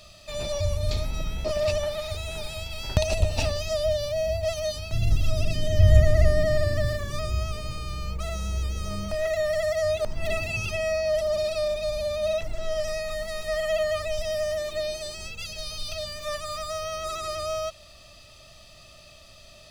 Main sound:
mosquito